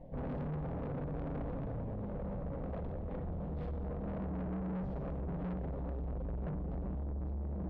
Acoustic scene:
bus